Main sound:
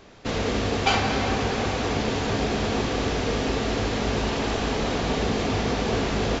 fan